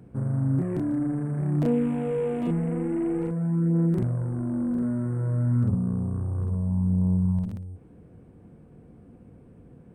electric organ
This sound came out noisy before I realized and had placed
it here in the basket. I took a sine wave that was lower
in its original form than 440 hertz. I took subsamples and
changed the pitch, to create a very simple motif.